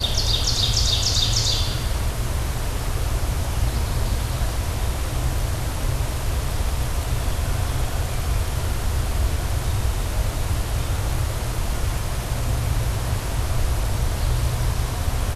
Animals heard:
Ovenbird